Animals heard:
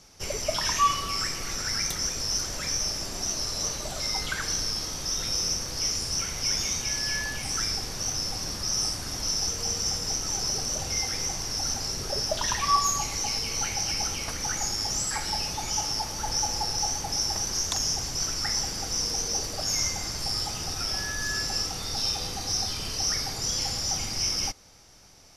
Amazonian Trogon, Black-billed Thrush, Black-throated Antbird, Bluish-fronted Jacamar, Buff-throated Saltator, Plumbeous Pigeon, Russet-backed Oropendola, Undulated Tinamou, White-winged Becard, unidentified bird